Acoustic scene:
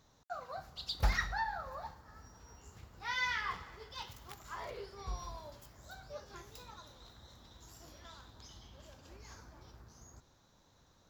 park